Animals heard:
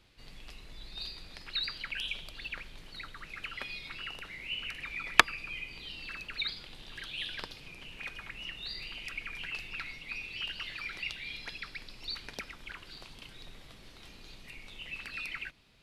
Hawaii Amakihi, Iiwi, Omao, Red-billed Leiothrix